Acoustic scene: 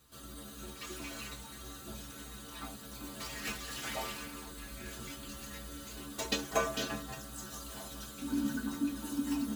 kitchen